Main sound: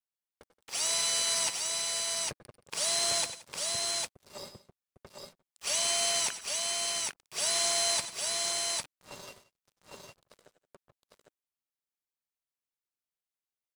power drill